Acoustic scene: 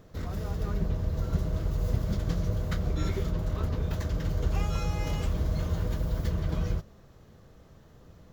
bus